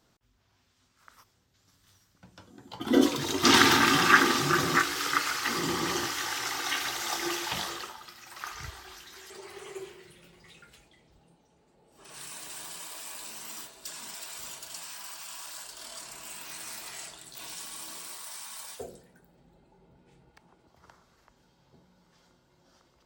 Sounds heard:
running water, toilet flushing